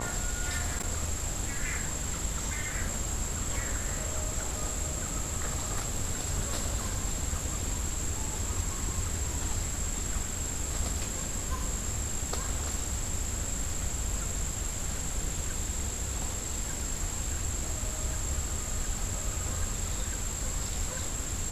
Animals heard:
Long-tailed Manakin